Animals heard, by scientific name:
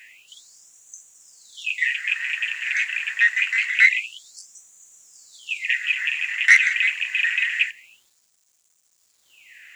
Boana bischoffi, Leptodactylus latrans, Sphaenorhynchus surdus